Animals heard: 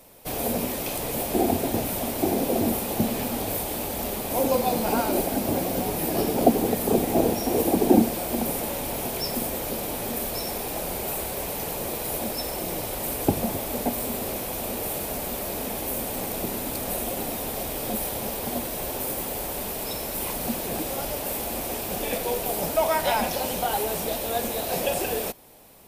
Cinnamon-chested Bee-eater